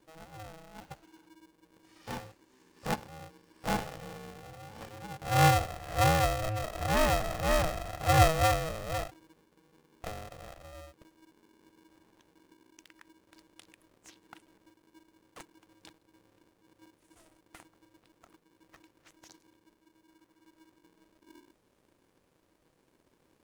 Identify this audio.
110819-002 boca rui#362B30B
A crude recording of wet sound made with my mouth (some funny moans too)
Una grabación cruda de sonidos hechos con mi boca, entre húmedos y expresivos.
grabados con una zoom h4-n
impersonation, vocal, wet-sounds, Zoom-H4N